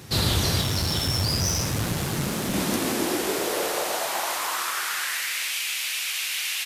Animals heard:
Black-throated Green Warbler, Ovenbird